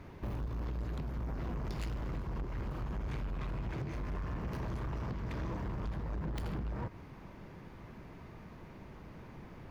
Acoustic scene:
residential area